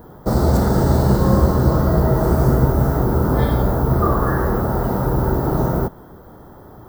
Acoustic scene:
elevator